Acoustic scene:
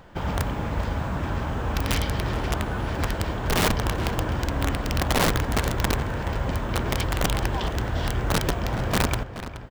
residential area